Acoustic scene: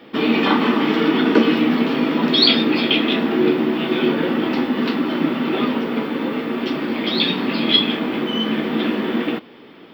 park